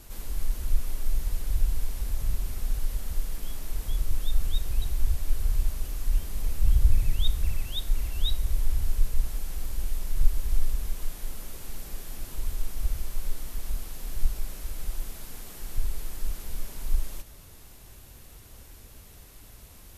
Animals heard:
Spotted Sandpiper